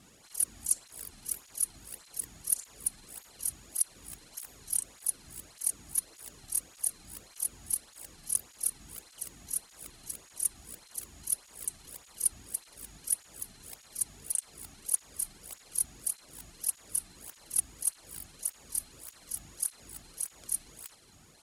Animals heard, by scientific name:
Metrioptera saussuriana